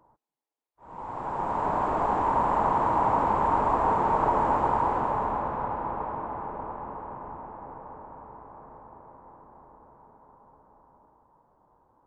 Manufactured Wind Effect. Pink noise with a Low Pass Filter and Reverb Effects
air, blow, generated, noise, wind